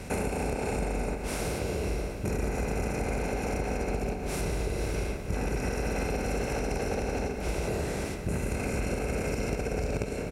Creatue Pant (Slow)
The slow, steady pant of a monster patiently stalking its prey.
beast, beasts, creature, creatures, growl, growls, horror, monster, pant, scary